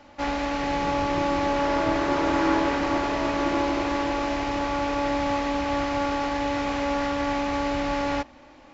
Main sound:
fan